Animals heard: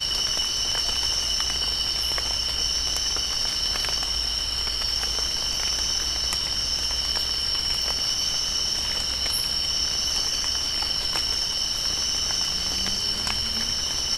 White-eared Ground-Sparrow